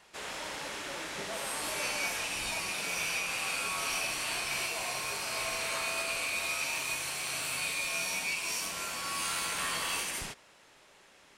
While recording in the market Boqueria we encountered some work-men who were cutting steel inside the boqueria. Lot's of background noise.
barcelona, boqueria, field-recording, market, mettal-cutter